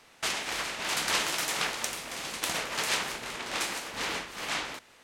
Queneau Papier kraft 01
manipulation de papier kraft devant micro ORTF
froissement, Papier